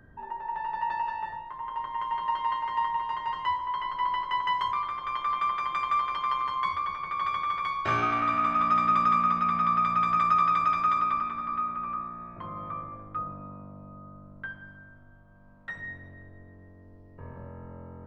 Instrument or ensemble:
solo piano